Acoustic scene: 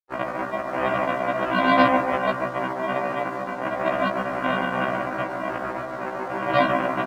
restaurant